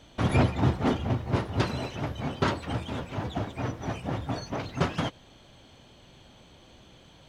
Kivimurskaamo, kivilouhos / Quarry, crushing plant, crusher, breaker, big jaws crushing, pounding rocks
Murskaimen isot leuat lonksottavat ja murskaavat kiviä.
Paikka/Place: Suomi / Finland
Aika/Date: 24.05.1967
Tehosteet, Field-Recording, Pound, Soundfx, Crusher, Suomi, Yleisradio, Murskata, Stones, Crush, Jaws, Leuat, Kivet, Kivi, Yle, Crushing-plant, Stone, Kivimurskaamo, Finnish-Broadcasting-Company, Finland, Breaker, Rocks, Rock, Murskain, Lonksottaa, Jauhaa, Kivilouhos, Quarry